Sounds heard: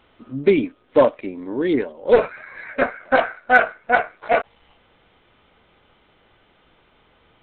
male speech and man speaking, speech, human voice